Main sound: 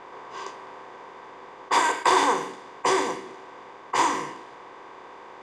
throat clearing